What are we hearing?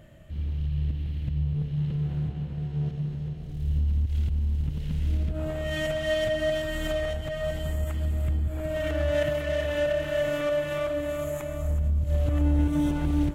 Exploring Dark Places - Atmosphere - by Dom Almond
Dark Atmosphere for game or video